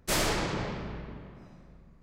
A door slam in a parking garage stairwell. Percussion sample, a snare perhaps?
city, noise, field-recording